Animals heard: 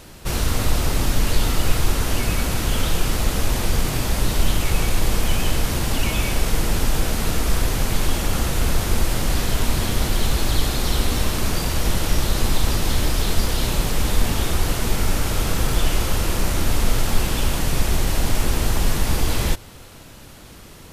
American Robin, Ovenbird